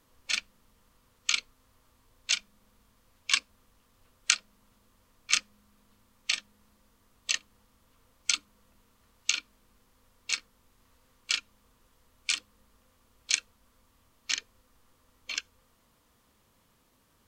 A clock ticking. can be used for ambience, mouse-over/clicking, or whatever.